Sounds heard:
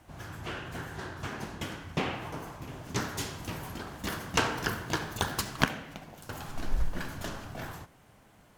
run